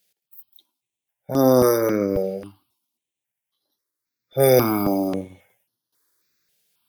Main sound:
sigh